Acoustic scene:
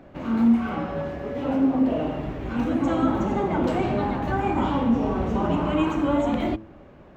subway station